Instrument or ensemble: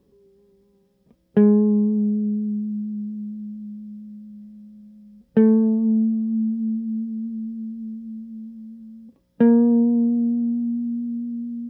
electric guitar